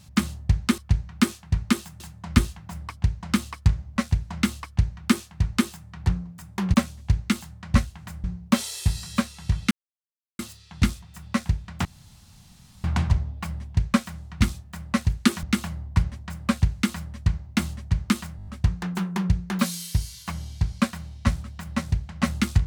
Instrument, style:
drum kit, jazz